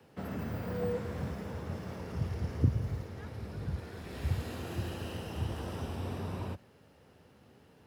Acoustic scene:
street